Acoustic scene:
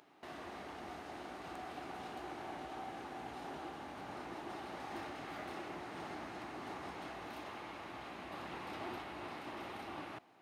subway